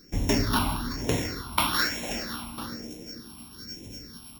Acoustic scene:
elevator